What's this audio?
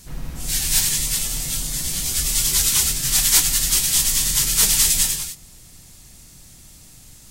Shaking a pompom in front of a cheap Radio Shack clipon condenser.